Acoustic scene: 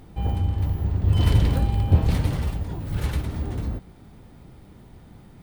bus